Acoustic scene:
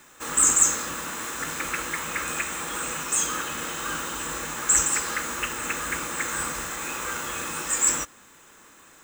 park